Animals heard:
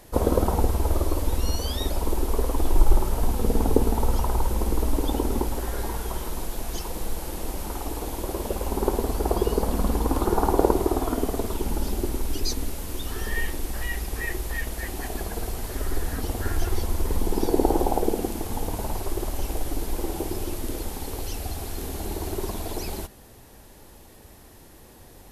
Erckel's Francolin, Hawaii Amakihi